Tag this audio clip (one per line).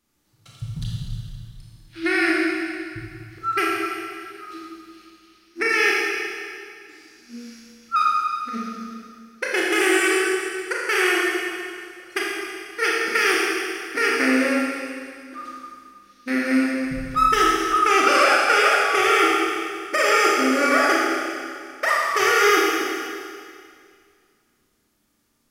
toy
squeak
clown
foley-sounds
hand-puppet
special-effects
squeek
party
cartoon
horn
honk
puppet